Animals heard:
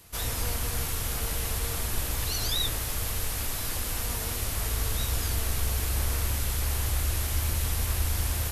Hawaii Amakihi